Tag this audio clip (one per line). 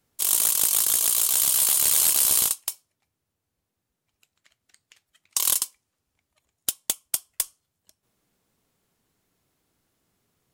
clack
clacker
fans
football
percussion
ratchet
soccer
sport
toy